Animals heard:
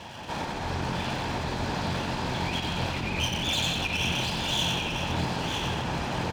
Ovenbird, Red-eyed Vireo, Scarlet Tanager